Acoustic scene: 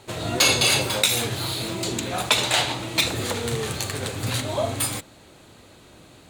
restaurant